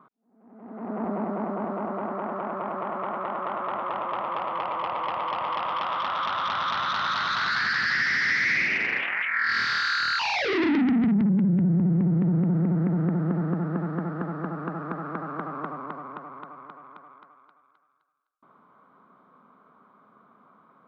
Recorded my guitar amp. Used a analogue delay pedal to create the sound.